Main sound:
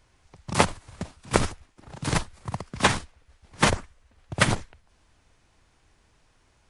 footsteps